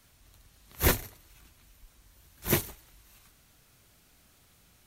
grabbing tissues out of a tissue box
cotton, tissue